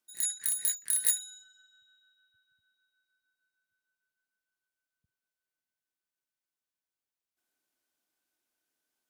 Bike bell 11
Bicycle bell recorded with an Oktava MK 012-01